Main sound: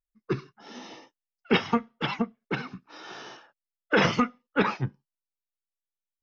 cough